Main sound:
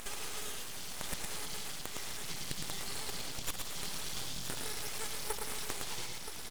mosquito